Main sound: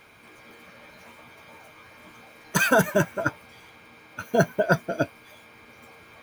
laughter